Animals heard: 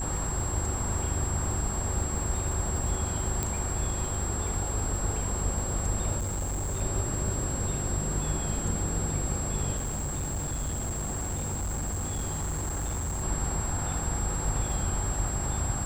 Blue Jay